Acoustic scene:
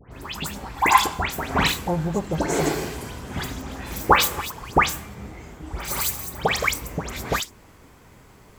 restaurant